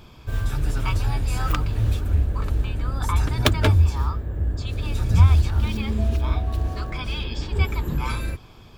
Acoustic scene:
car